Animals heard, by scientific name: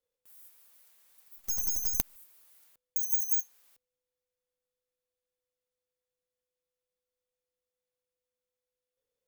Gryllodinus kerkennensis